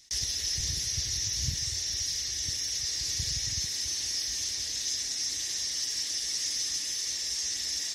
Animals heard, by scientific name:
Thopha saccata